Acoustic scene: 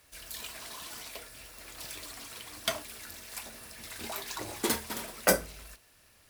kitchen